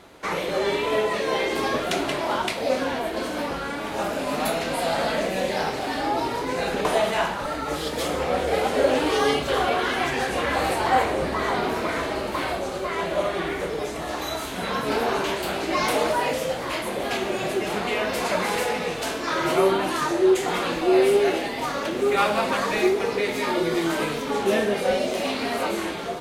-05 SE 4CH ATMO DELHI busy south indian restaurant
Atmosphere from a busy south Indian restaurant, probably somewhere near Connaught Place.
Recorded with ZoomH2n